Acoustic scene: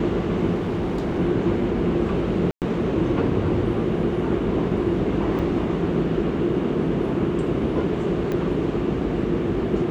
subway